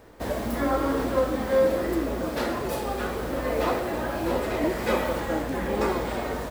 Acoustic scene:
restaurant